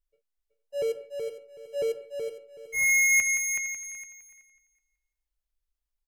S001 Countdown Signal
Beeps that countdown from three to one at the beginning of a rally
beep, countdown, Rally, signal